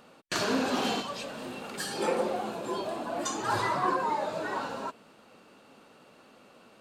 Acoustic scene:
restaurant